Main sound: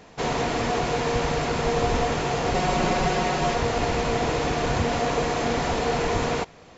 fan